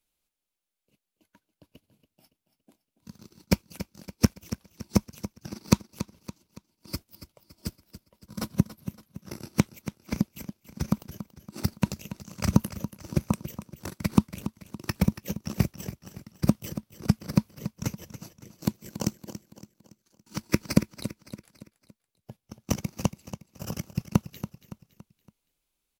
Blade on wood